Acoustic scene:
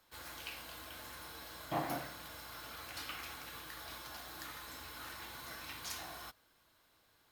restroom